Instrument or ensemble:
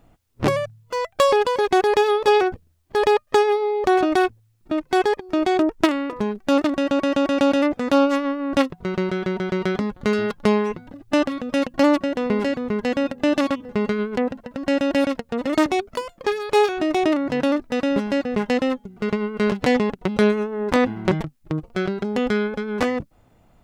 acoustic guitar